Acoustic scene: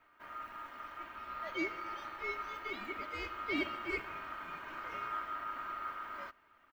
residential area